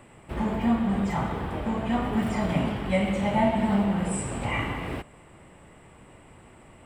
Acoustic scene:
subway station